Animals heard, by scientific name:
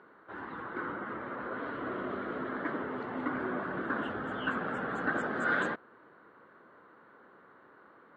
Yoyetta celis